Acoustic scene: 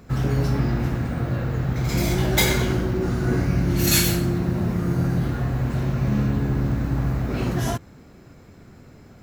cafe